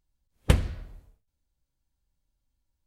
Sound made by an oven door which is shutting. Sound recorded with a ZOOM H4N Pro.
Bruit d’une porte de four se fermant. Son enregistré avec un ZOOM H4N Pro.